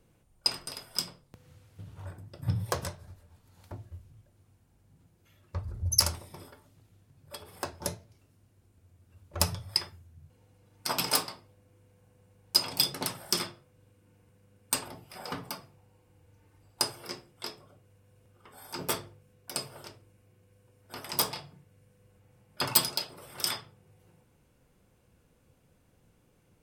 Door latch sound.